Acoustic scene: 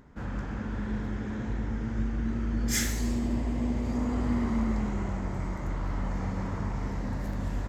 residential area